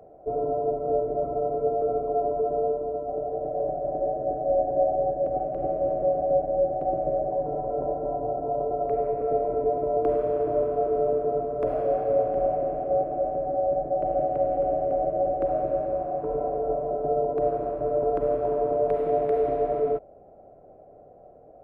a dark Melodie/sphere ambient stuff made with synth, processed etc.
ambient, dark, loop